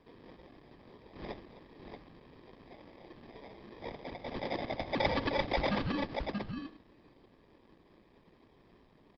Cheshire Garden May 2020
Joyful birdsong in a cheshire garden during lockdown 2020
nature, lockdown, spring, birds, birdsong